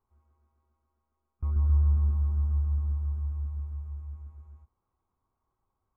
Spring Boing
A sound similar to a spring vibrating created using AniMoog for iOS.